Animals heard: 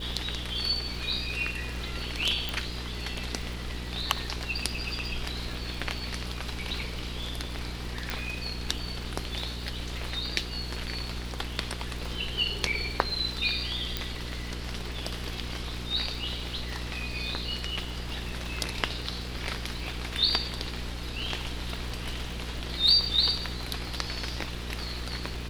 Apapane, Hawaii Amakihi, Iiwi